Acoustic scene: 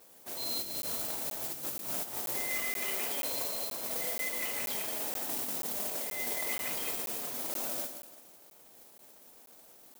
subway station